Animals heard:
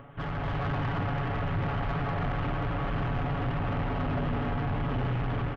Blue-winged Warbler